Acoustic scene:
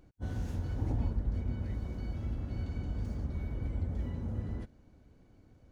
car